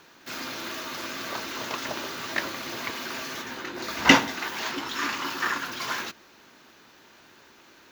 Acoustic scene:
kitchen